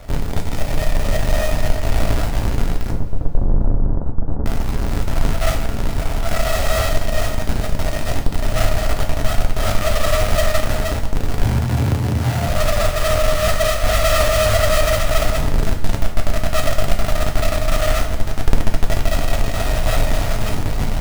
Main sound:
mosquito